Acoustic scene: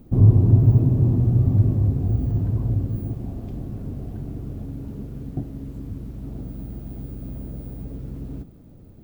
car